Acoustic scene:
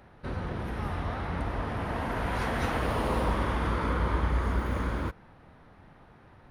street